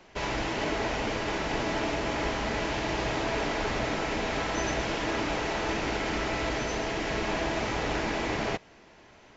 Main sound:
fan